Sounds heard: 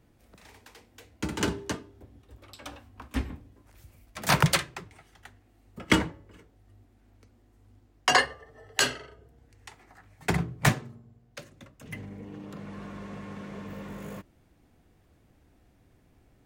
cutlery dishes, microwave